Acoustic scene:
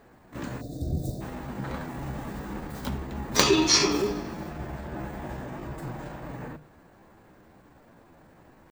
elevator